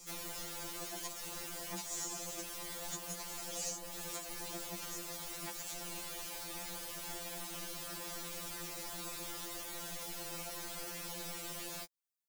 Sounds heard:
walk and footsteps